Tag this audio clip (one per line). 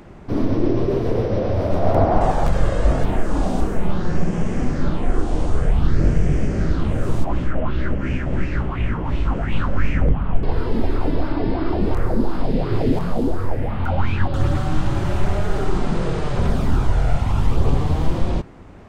Background
dub
effect
FX
noise
special
step
Sweep
White